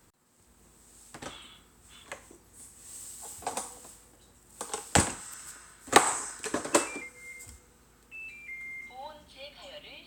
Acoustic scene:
kitchen